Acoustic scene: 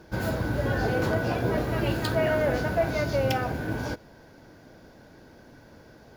crowded indoor